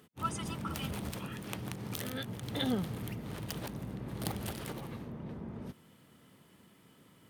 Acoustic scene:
car